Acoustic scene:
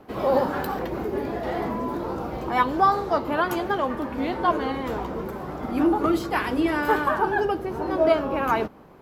restaurant